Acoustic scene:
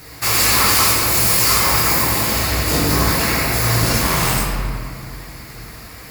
street